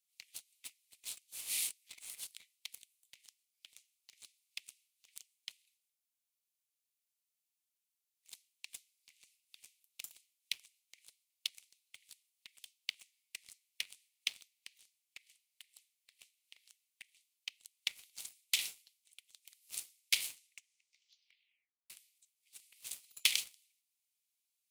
Footsteps Office
Footsteps, Interior